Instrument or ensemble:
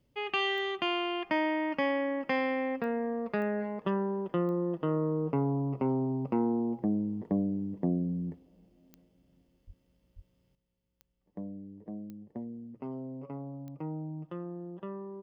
electric guitar